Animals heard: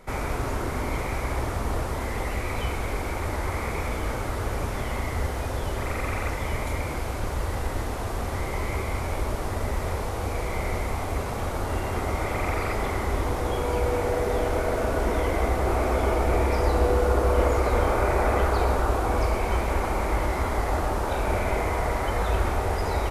Gray Catbird, Northern Cardinal